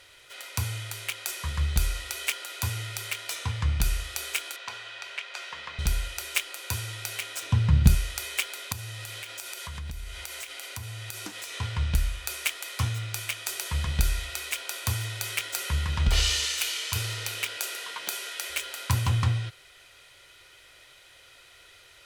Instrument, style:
drum kit, latin